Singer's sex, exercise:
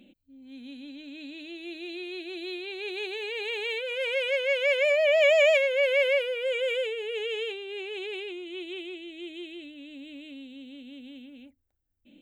female, scales